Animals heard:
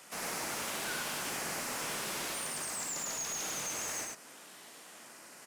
Rufous-tailed Hummingbird